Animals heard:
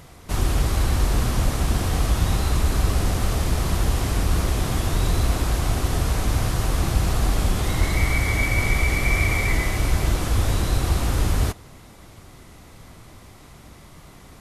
Pileated Woodpecker